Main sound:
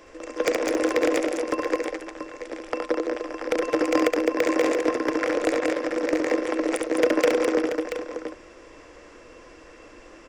rain